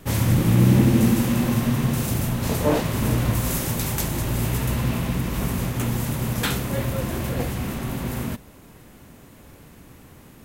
A restaurant on the Upper East Side called 5 Luck. Couple loud pans sounds got clipped, but it sounds masked. Interesting environment.